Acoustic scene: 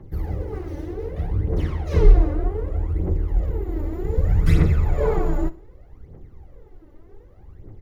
elevator